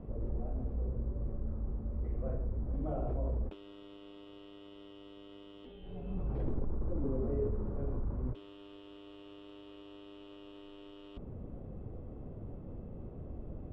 AboutTheSchools DP ES school bell
barcelona, bell, Doctor-Puigvert, ring, ringing, school, sonsdebarcelona, spain